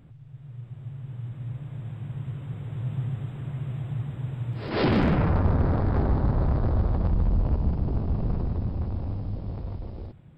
Explosion sound created at work with only the windows sound recorder and a virtual avalanche creation Java applet by overlapping and applying rudimentary effects. This is shock wave approaching at high speed.